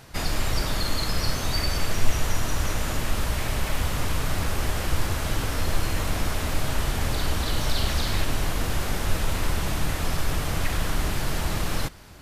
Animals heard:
Ovenbird, Winter Wren